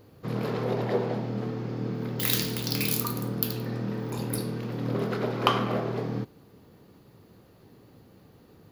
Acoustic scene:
restroom